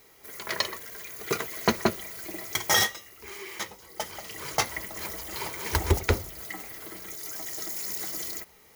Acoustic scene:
kitchen